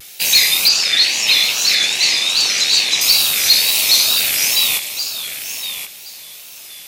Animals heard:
Gray Apalis